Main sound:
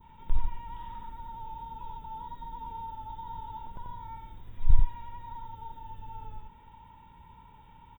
mosquito